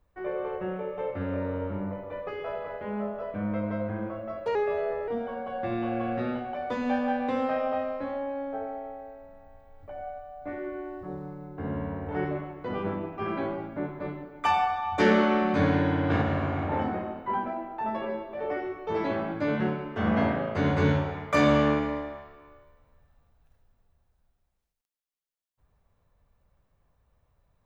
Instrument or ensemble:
solo piano